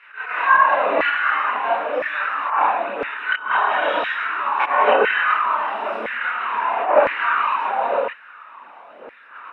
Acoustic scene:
cafe